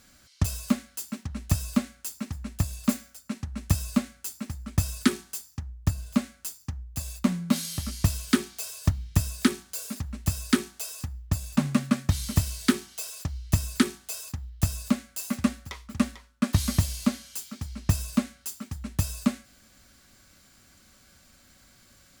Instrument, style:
drum kit, jazz